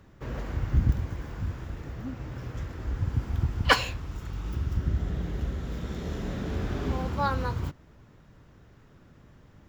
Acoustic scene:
street